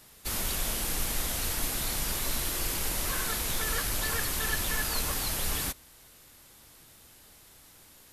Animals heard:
Erckel's Francolin, Eurasian Skylark